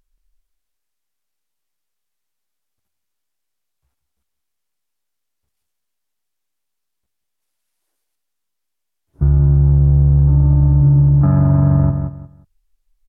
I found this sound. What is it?
sinking in the earth by electric guitar...